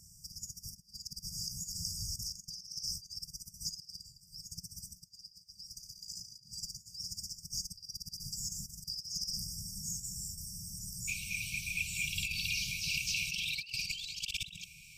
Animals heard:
African Emerald Cuckoo, Spectacled Weaver